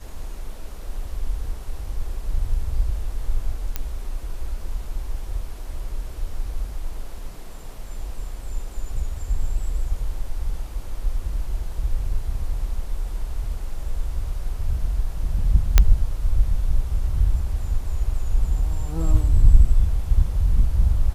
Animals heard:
Golden-crowned Kinglet, Mountain Chickadee